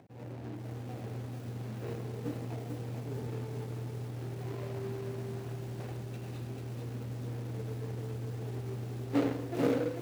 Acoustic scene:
cafe